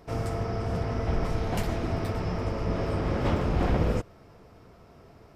London Underground Ambiance
On-train ambience
announcement, field-recording, london, london-underground, metro, subway, train, tube, underground